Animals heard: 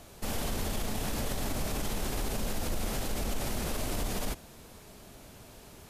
Purple Finch